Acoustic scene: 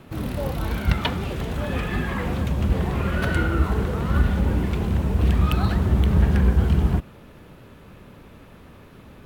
park